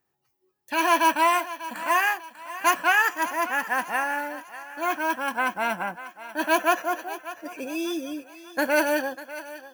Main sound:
laughter